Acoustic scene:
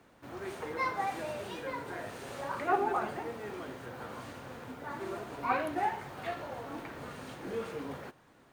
residential area